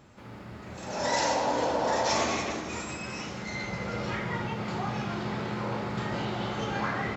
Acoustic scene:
elevator